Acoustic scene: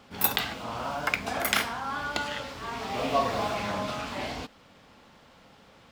crowded indoor